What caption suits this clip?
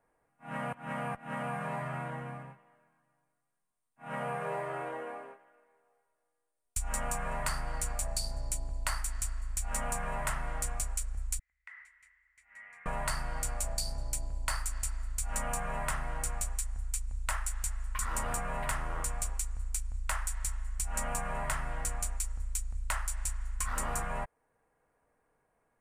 Synth ambiance
ambiance, ambience, ambient, atmosphere, cinematic, dark, drone, electro, electronic, pad, processed, sci-fi, soundscape, synth